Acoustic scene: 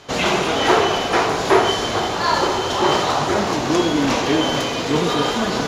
subway station